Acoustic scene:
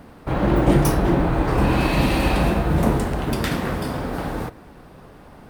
elevator